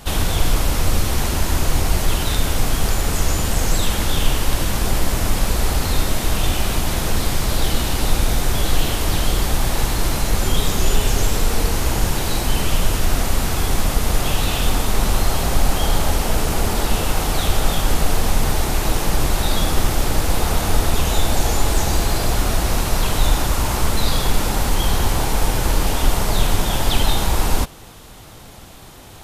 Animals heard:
Blackburnian Warbler, Eastern Wood pewee, Red-eyed Vireo